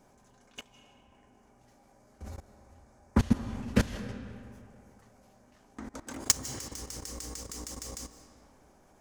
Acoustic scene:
kitchen